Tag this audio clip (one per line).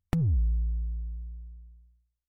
bd
bassdrum
analog
kick
jomox